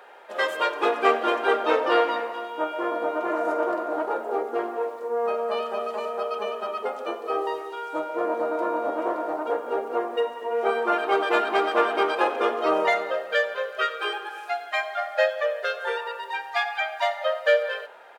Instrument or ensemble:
wind octet